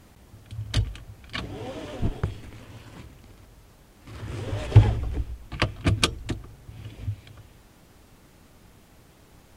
Seat belt unbuckle & buckling
seatbelt, safety, belt, car, click, unclick, buckle, unbuckle